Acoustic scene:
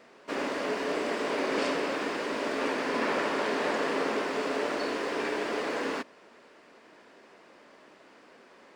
street